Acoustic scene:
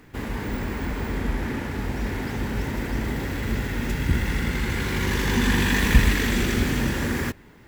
street